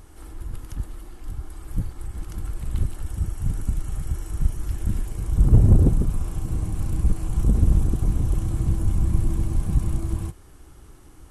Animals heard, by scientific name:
Neotibicen canicularis